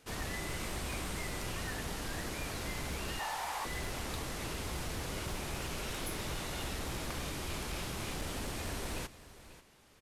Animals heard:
Yellow-backed Oriole